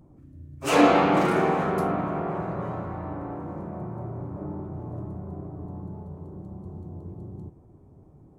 hi sting
MEDIUM RUN 2 track recording of an old bare piano soundboard manipulated in various ways. Recordings made with 2 mxl 990 mics, one close to the strings and another about 8 feet back. These are stereo recordings but one channel is the near mic and the other is the far mic so some phase and panning adjustment may be necessary to get the best results. An RME Fireface was fed from the direct outs of a DNR recording console.
fx, piano, sound, effect, acoustic, soundboard, industrial, horror, sound-effect, percussion